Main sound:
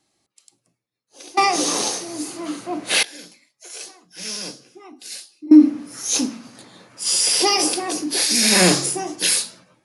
sniff